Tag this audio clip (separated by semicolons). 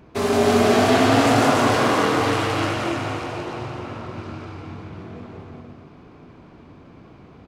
Drag-Racing; Engine; Race